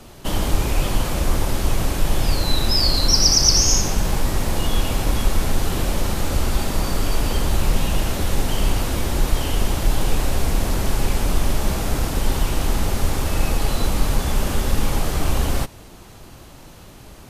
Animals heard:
Black-throated Blue Warbler, Black-throated Green Warbler, Hermit Thrush, Scarlet Tanager